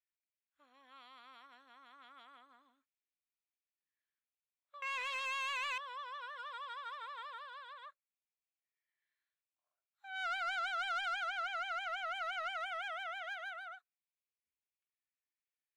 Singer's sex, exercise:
female, long tones